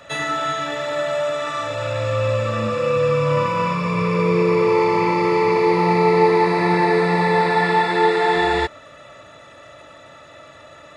Colder Light
Recorded from the Synthesizer Behringer DeepMind 6
intro, pad, synthesizer